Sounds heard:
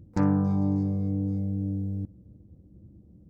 electric guitar, strum, guitar, plucked string instrument, musical instrument, music